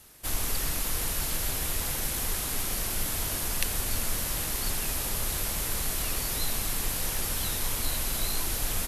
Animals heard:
Eurasian Skylark, Hawaii Amakihi